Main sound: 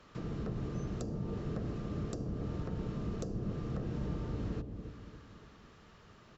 valve